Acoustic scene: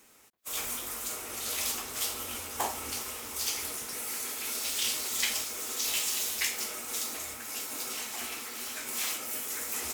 restroom